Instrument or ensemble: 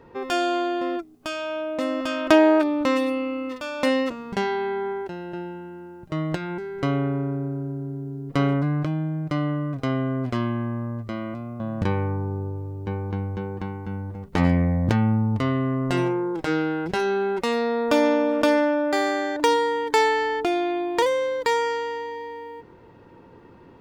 acoustic guitar